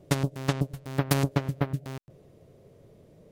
Robotic arp sequence
Robotic sounding Arp 2600 sequence